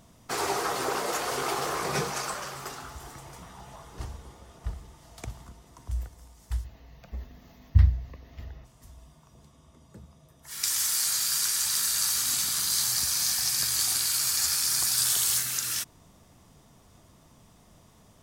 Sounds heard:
footsteps, running water, toilet flushing